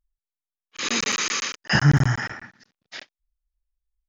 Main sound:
sigh